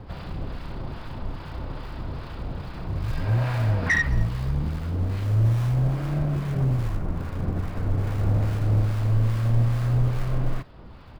peugot 206 car interior open window accelerating aggressively and driving hastefully
Recorded with a Sony PCM-D50 from the inside of a peugot 206 on a dry sunny day with open window.
Waiting at traffic light, then driver hits the gas the tires squeak and some other cars passing by.
squeaky, open, 206, tire, squeak, aggressively, peugot, accelerating, window, interior, tires, car